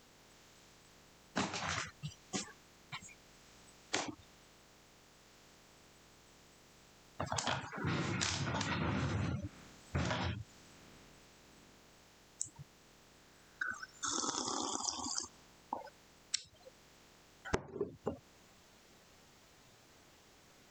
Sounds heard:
window open close